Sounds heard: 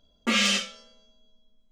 gong, percussion, musical instrument, music